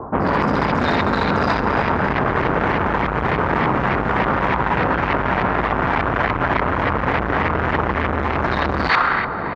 Morning forest near river and train 2
Sound of spring morning in forest. Birds are singing. A river flows nearby and a train runs in distance.